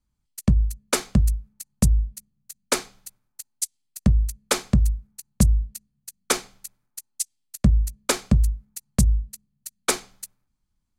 postdubstep-loop1
This is a Post-Dubstep loop I put together in Renoise at 134.
garage, loops, 909, tracker, future, renoise, future-garage, 808, post-dubstep, dubstep